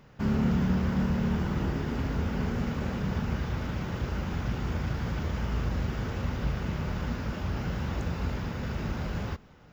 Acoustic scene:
street